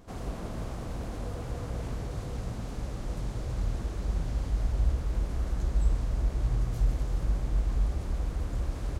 windy autumn
Just a recording to test my DIY windshield for those Rode NT1-A microphones.
Wendt X 2 mixer into R-44 recorder.
field-recording, wind, storm, crows, autumn, windshield